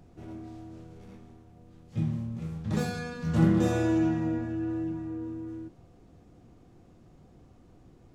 bending my guitar
bending a guitar out of tune